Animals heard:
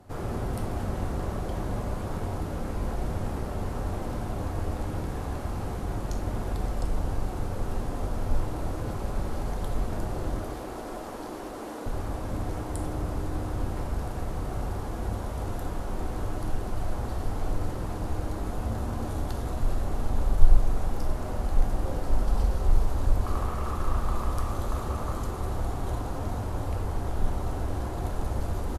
Yellow-bellied Sapsucker